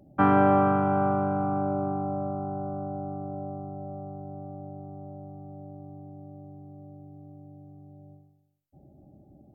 Clean G Chord
A guitar chord, probably a G.
Recorded for the purpose of testing out guitar DSP effects.
Recording details:
Gibson Les Paul Junior, P90 pickup, Mahogany neck, Ernie Ball Beefy Slinky 11-54, Dunlop 88mm.
Recorded through the instrument input of a Focusrite Saffire Pro 24.
Edited in Ableton Live, no processing other than gain and fade.